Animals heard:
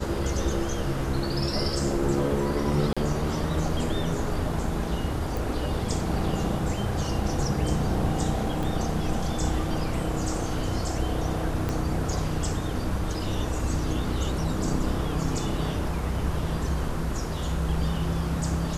Rufous-capped Warbler, Tropical Kingbird